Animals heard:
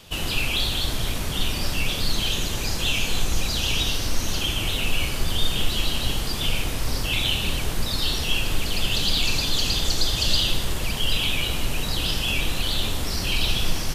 Black-and-white Warbler, Black-throated Blue Warbler, Chestnut-sided Warbler, Ovenbird, Red-eyed Vireo